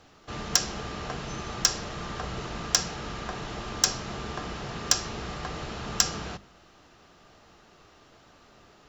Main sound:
valve